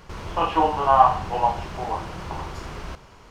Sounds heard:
train, rail transport, vehicle